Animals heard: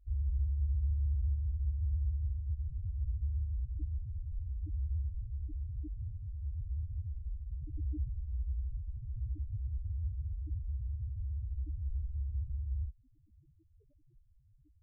Red-winged Blackbird